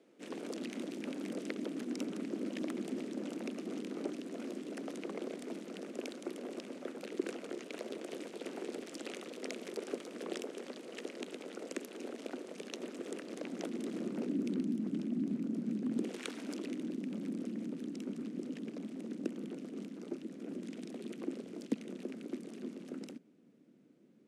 Snow falling in the Scottish borders